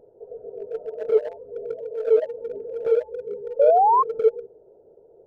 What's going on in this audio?
processed-howling
A howling noise. Several sound processors were inserted in signal loop.